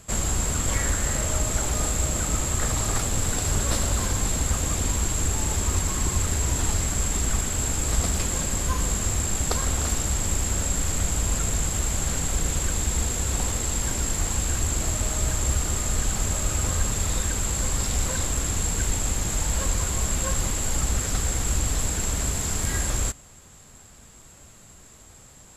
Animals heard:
Long-tailed Manakin